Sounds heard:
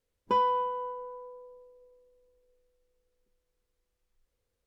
guitar, plucked string instrument, musical instrument, music